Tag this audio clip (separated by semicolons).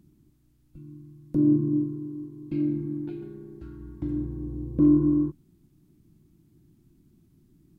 gong; resonant